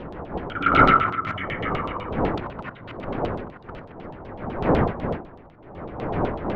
let me out 1
This is a sound I done for a game, a demonic voice with banging calling to be let out. Anyone can use my sounds, it would be nice to hear from you, although I know leaving messages can be a pain so I forgive you if you don't lol.
Horror, Trapped, Banging, Monster, demonic, Scary